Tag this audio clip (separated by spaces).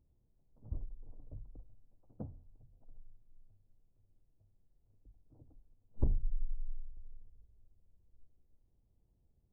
car door elantra foley h1 opening zoom